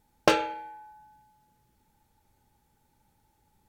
The sound of a metal folding chair's back being flicked with a finger.